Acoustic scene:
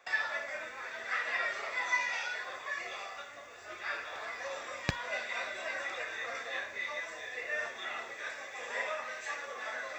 crowded indoor